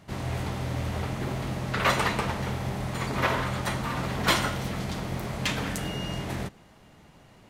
Japan Matsudo 5thFloor AsphaltTruck
At 1:00AM (night) I heard some construction works going on down below. I recorded this from the 5th floor of a former love hotel in Matsudo, Chiba prefecture, Japan (just east of Tokyo). Heavy pieces of asphalt, broken from the street and lifted up into the a container truck. In one night they repaired the asphalt of a complete 100M long street.
Zoom H2n MS-stereo recording.
asphalt, breaker, bricks, Chiba, concrete, construction, construction-site, demolish, demolition, engine, excavator, field-recording, hacking, heavy, heavy-material, industrial, jack-hammer, Japan, Japanese, loading, machine, machinery, Matsudo, midnight, night, rumbling, shards, truck, unloading